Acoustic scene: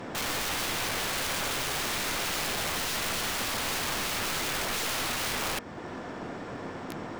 cafe